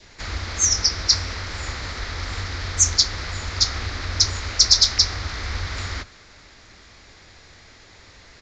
In our garden, this time for the first time, some Spotted Flycatchers
had their nest, using a swallows nest from last year(which made them
build a new one).
The "parents" were feeding two chicks and this recording is pretty much their birdsong.
The recording was done with my Sony HiMD MiniDisc Recorder MZ-NH 1 in the PCM mode and the AEVOX IE-M stereo microphone.
binaural, bird, birdsong, field-recording, flycatcher, nature, spotted